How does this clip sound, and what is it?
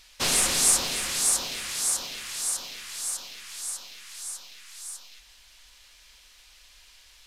Starsplash Flicker
strings, synth, techno, sequence, flange, beat, melody, pad, phase, trance